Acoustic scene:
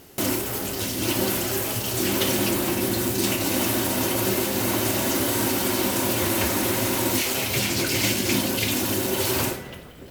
kitchen